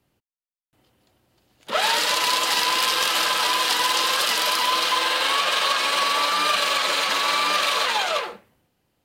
A shredder shredding paper